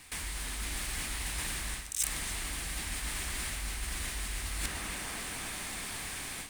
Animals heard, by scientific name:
Chorthippus dichrous